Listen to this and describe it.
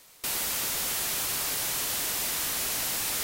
Gala GARCIA 04
Description de base:
sound 4. 3 seconds.
Typologie:
Continu Complexe
Masse: son seul , nodal
Timbre Harmonique: parasitaire
continu-complexe, Audacity, X